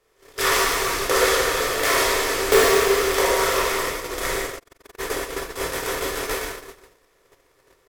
toilet brush immersing in water
Sound of a toilet brush cleaning a bathroom.
Sounds as an object immersing in water several times.
bathroom, brush, campus-upf, cleaning, toilet, UPF-CS13, water